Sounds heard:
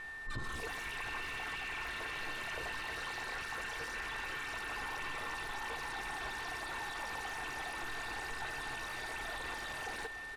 sink (filling or washing), domestic sounds and home sounds